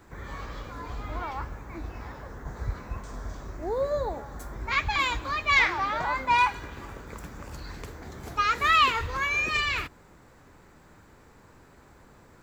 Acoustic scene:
park